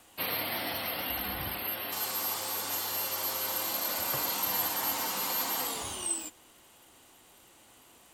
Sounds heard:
vacuum cleaner